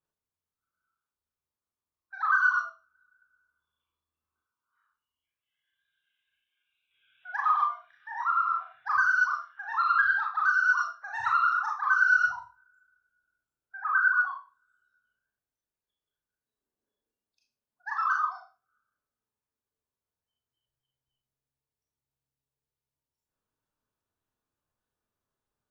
Common Loon. MacDonald Lake, Pierre Grey's Provincial Park, Alberta, Canada. Zoom F8n, Wildtronics Parabolic microphone. Mono. Recorded July 8, 2021